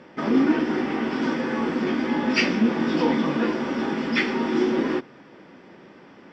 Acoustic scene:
park